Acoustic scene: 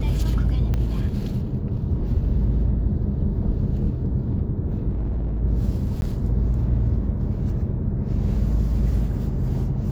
car